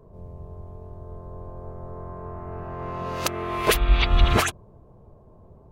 Resonating reverse string plucked.
A mix of synth sound and sting resonance reversed